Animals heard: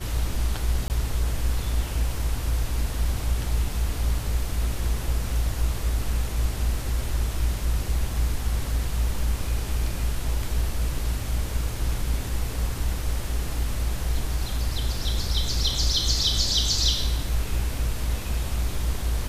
Ovenbird